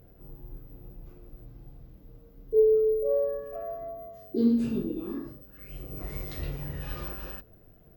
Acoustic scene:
elevator